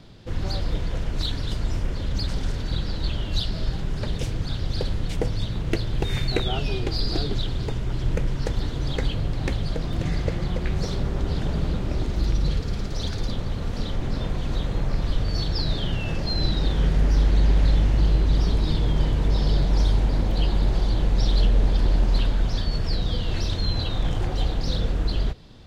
Maria Elena plaza at noon
Ambient recording in the central plaza of Maria Elena, Antofagasta, Chile. Lots of birds chirping, some traffic in the background, some locals talking.
Recorded on a MixPre6 with LOM Uši Pro microphones.
traffic, chirping, cars, trucks, birds, ambience, people